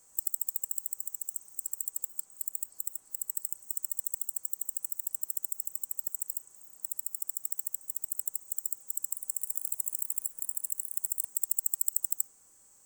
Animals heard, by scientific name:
Decticus albifrons